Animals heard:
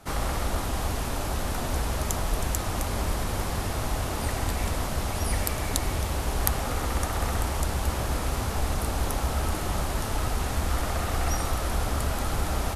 Downy Woodpecker